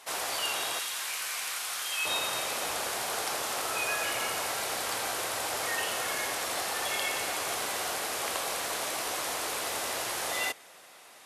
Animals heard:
Wood Thrush